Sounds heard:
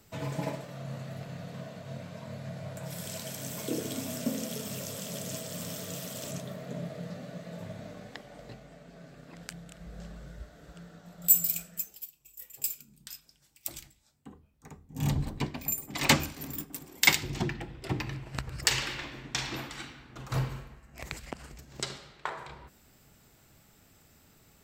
door open close, keychain, running water, toilet flushing